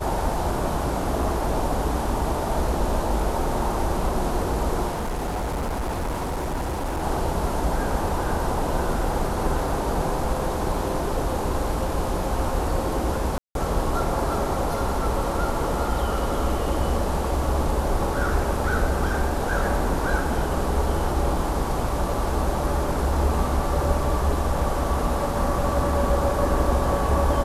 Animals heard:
American Crow, Canada Goose